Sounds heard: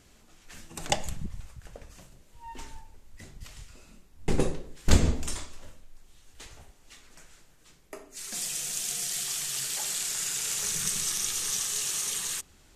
door open close, footsteps, running water